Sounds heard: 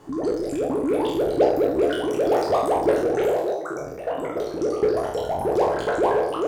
gurgling, water